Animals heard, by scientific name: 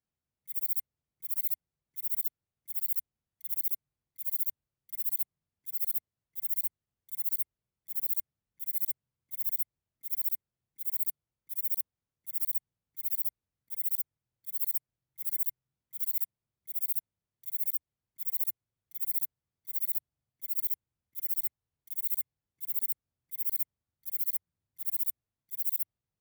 Platycleis intermedia